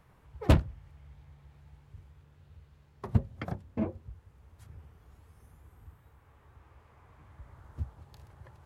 08 Renault duster Trunk close open
Sound of Renault Duster trunk open close
car, close, duster, open, renault, trunk